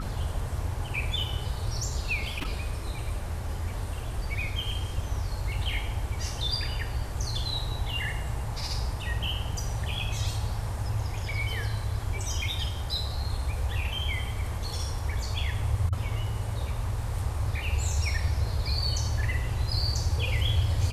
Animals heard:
Common Yellowthroat, Gray Catbird, Yellow Warbler